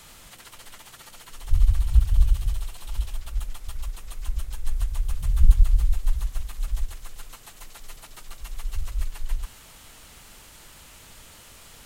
A rotating sprinkler from outside my bedroom window. This sound was recorded September 4th 2014 at Hume Lake Christian Camps in Hume, CA and has not been edited.
field, field-recording, spraying, sprinkler, water, yard